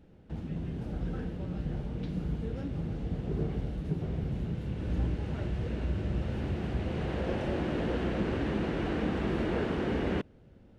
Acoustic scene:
subway